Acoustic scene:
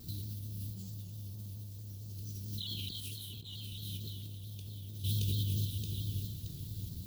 park